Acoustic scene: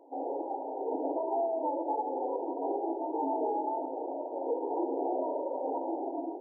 crowded indoor